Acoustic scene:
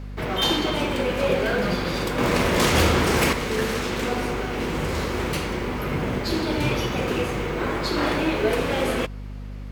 subway station